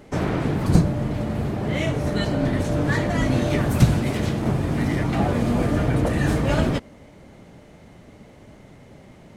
metro underground ambient opening closing doors noisy transport catalan spanish barcelona
ambient, closing, doors, metro, noisy, opening, transport, underground